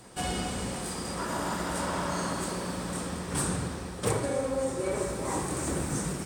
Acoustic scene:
subway station